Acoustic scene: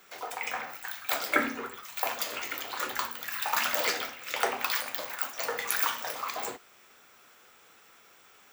restroom